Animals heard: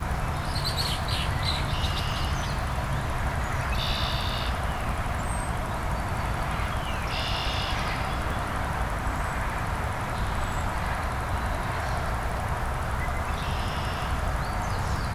American Goldfinch, Red-winged Blackbird, unidentified bird